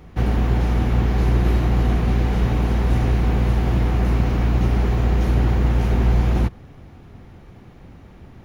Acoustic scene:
subway station